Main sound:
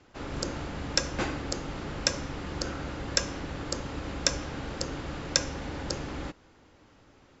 valve